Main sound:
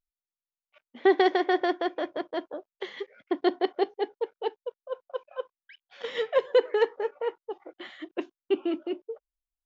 laughter